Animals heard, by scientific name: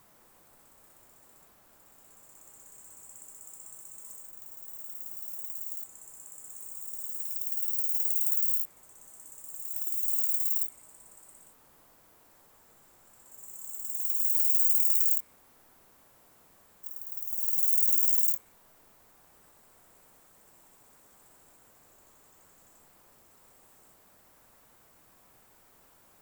Chorthippus biguttulus